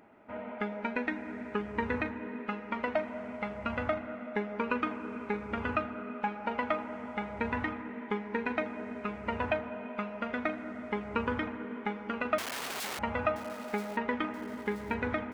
Arpeggio loop, kinda trancey/progressive. Atmospheric with reverb.